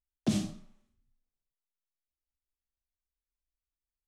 Fat Snare EASY 034
This is The Fat Snare of God expanded, improved, and played with rubber sticks. there are more softer hits, for a better feeling at fills.
kit, rubber, drum, realistic, fat, snare, sticks, god